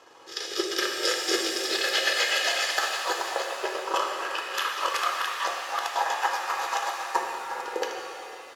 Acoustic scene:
restroom